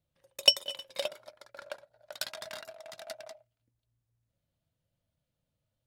Ice Into Martini Shaker FF290
Slowly dropping ice into martini shaker, ice hitting metal, ice cubes hitting one by one
dropping, ice, martini, shake, Slowly